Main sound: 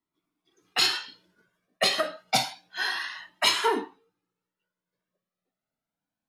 cough